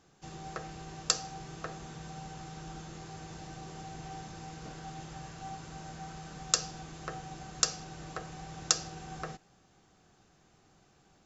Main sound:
valve